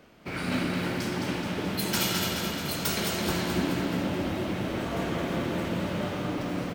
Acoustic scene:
subway station